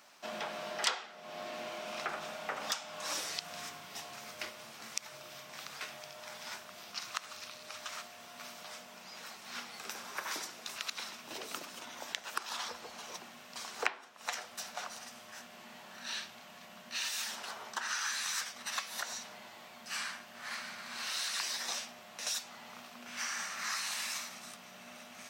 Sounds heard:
door open close, footsteps